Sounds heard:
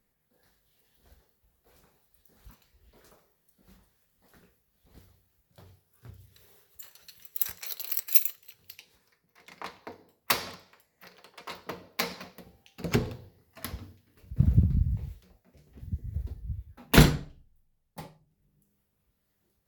door open close, footsteps, keychain, light switch